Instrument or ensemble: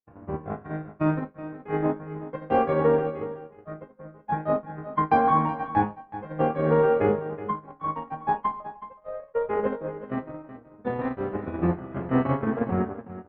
solo piano